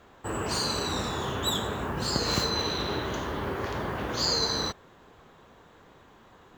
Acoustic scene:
park